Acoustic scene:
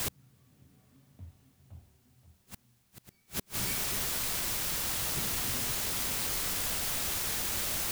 elevator